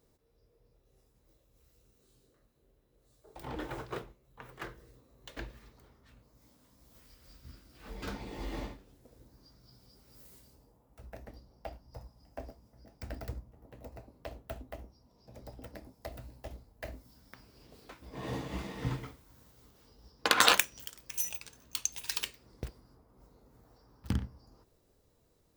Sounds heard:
keyboard typing, keychain, window open close